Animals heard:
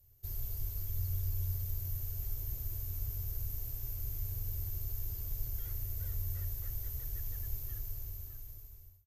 Erckel's Francolin, Hawaii Amakihi